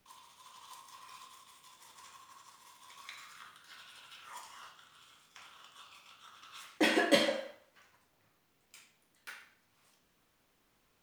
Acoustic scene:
restroom